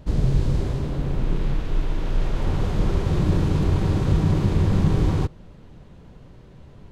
Recorded using two RODE NT1-As, spaced out by about half a meter, pointing at opposite windows.